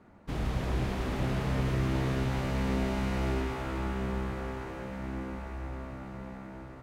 Mechanical synth swell FX pad.
Kinda dark undertones with a bit of distortion.